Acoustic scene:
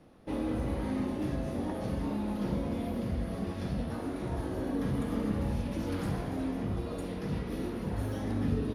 crowded indoor